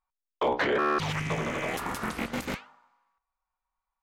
Gave myself a wee sound challenge tonight and knocked up some transformer noises.
alien, android, automation, bionic, cyborg, droid, galaxy, machine, mechanical, robot, robotic, spaceship, Transformer